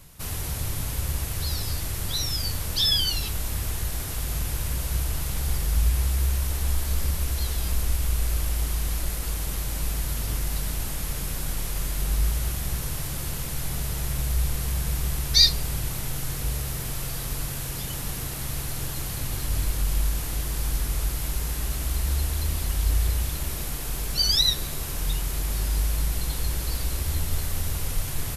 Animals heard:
Hawaii Amakihi, Hawaiian Hawk